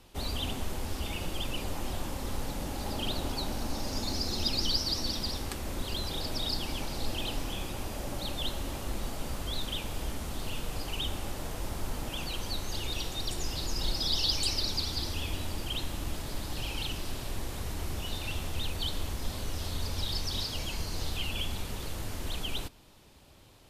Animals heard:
Indigo Bunting, Mourning Warbler, Ovenbird, Red-eyed Vireo, Yellow-rumped Warbler